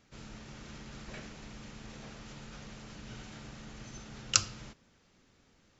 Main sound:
valve